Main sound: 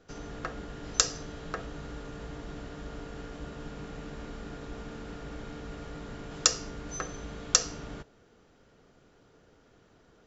valve